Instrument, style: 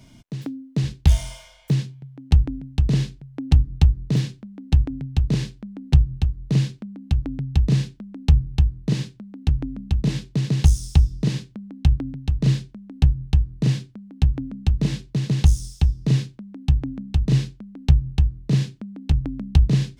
drum kit, rock